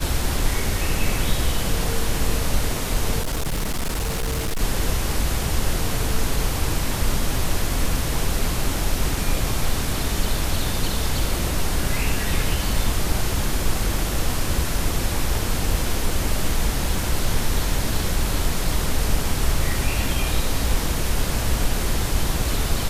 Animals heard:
Ovenbird, Swainson's Thrush